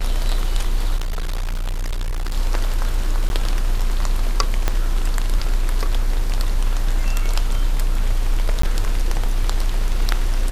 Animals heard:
Hermit Thrush, Ovenbird